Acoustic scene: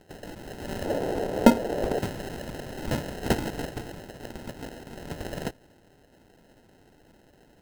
kitchen